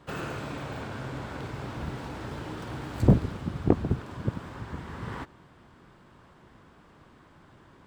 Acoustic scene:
street